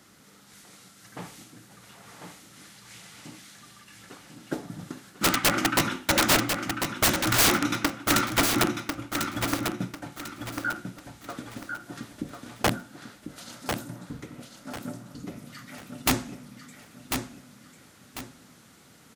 These sounds were made in a kitchen using various items to make scientific noises in a 'crazy scientist' manner.
frankenstein, madscience, experiment, laboratory